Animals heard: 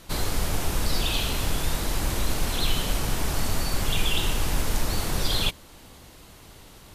Black-throated Green Warbler, Eastern Wood pewee, Red-eyed Vireo